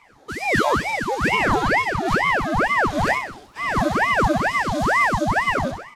Ney Melody 09
arab, loop, ney, oriental, oud, sample, song, sound, trke